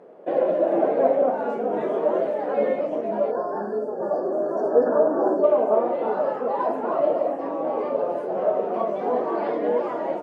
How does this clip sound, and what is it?
crowd indoors bar
Crowd of people indoors in a bar. No background music.
bar, crowd, indoors, people, voices